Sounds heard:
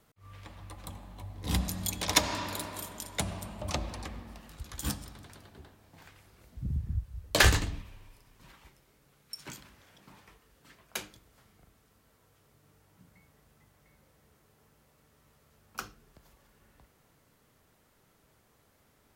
door open close, footsteps, keychain, light switch